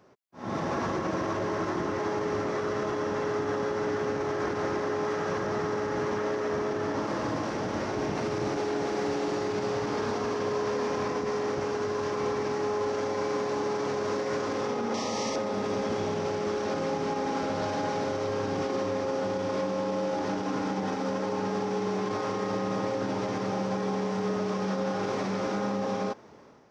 Ship Crane
This recording made with my mobile's mic. It was recorded inside the crane of a ship.
Field, Greece, Port, Recording, Ships